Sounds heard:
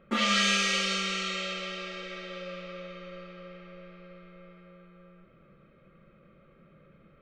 gong, percussion, musical instrument, music